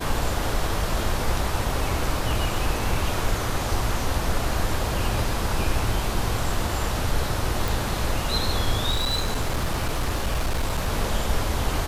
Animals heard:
American Robin, Eastern Wood pewee